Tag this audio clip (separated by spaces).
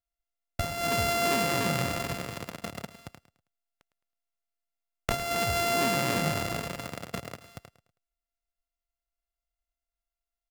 amp-VST noise virtual-amp